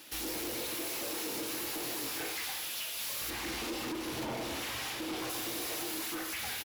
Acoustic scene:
restroom